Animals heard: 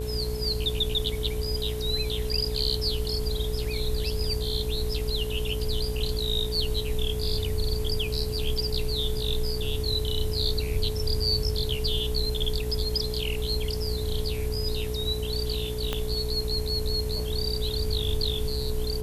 Eurasian Skylark, Hawaii Elepaio